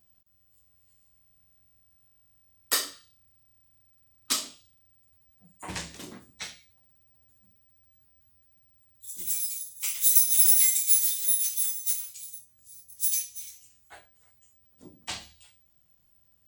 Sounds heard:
door open close, keychain, light switch